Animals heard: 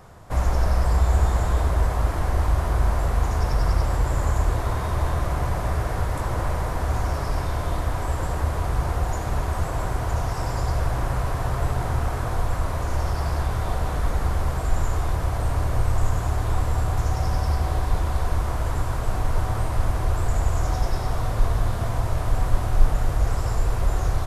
Black-capped Chickadee